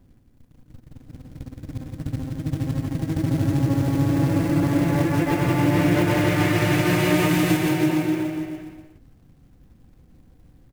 a weird uplifter i made with fruity granulizer.
i took this from my deleted sample pack called musicom's samplebox vol. 1 OK.
transmission, uplifter, weird, riser, fx